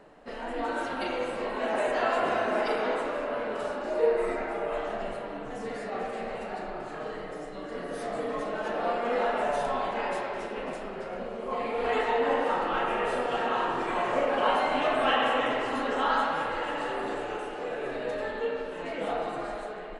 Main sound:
speech